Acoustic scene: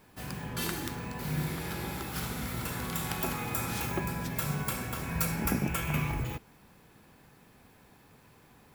cafe